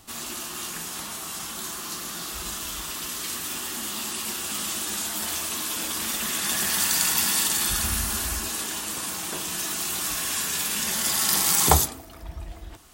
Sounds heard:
running water